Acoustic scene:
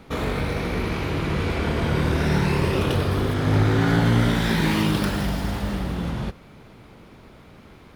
street